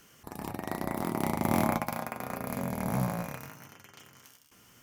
BS Zip 8
metallic effects using a bench vise fixed sawblade and some tools to hit, bend, manipulate.
Metal, Buzz, Grind, Rub, Scratch, Zip